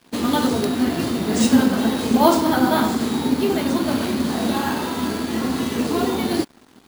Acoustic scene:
cafe